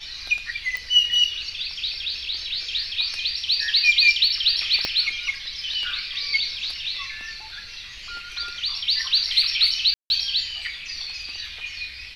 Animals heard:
Hawaii Amakihi, Iiwi